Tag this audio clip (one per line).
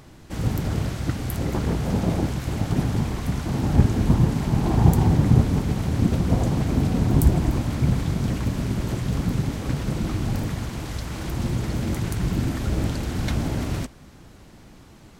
ambience
field-recording
lightning
nature
purist
rain
rumble
storm
thunder
thunderstorm
weather